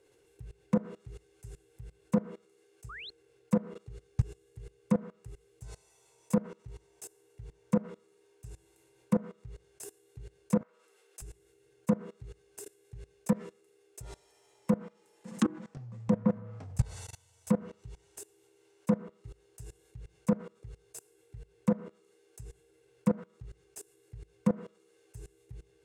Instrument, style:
drum kit, rock